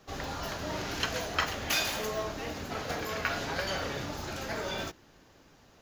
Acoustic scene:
crowded indoor